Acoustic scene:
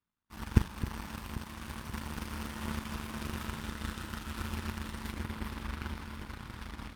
residential area